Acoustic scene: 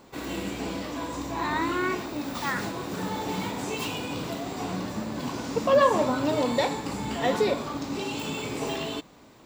cafe